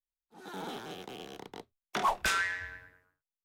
Foley sound effect made for theatre and film. Recorded with Akg 414 and mixed in Cubase.